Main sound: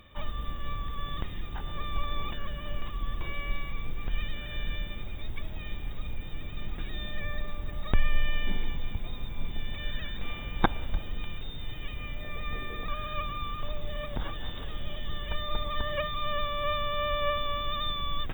mosquito